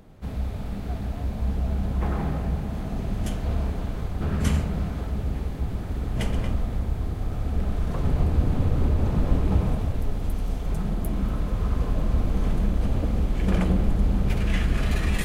19.08.2011: twentieth day of ethnographic research about truck drivers culture. Hamburg in Germany. The noise made by huge container crane. The yard of sud west terminal in the river port in Hamburg.